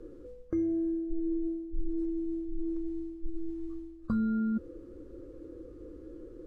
A Sansula (similar to kalimba) recorded with a zoom
instrument, mystic, sansula